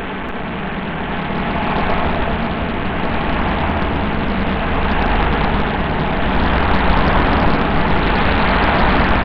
Old Diesel Train Departure
BR Class 37 departing Preston train station
Class-37, Departure, Locomotive